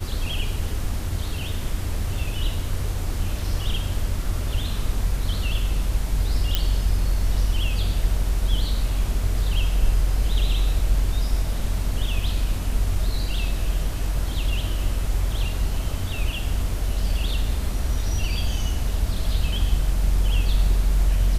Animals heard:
Black-throated Green Warbler, Red-eyed Vireo